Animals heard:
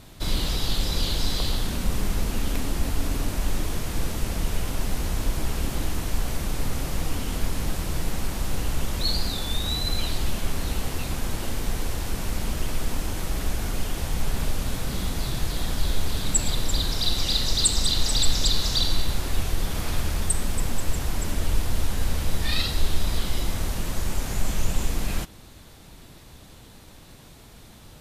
Black-and-white Warbler, Eastern Wood pewee, Ovenbird, Unknown, Veery